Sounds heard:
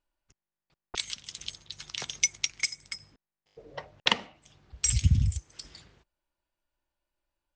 door open close, keychain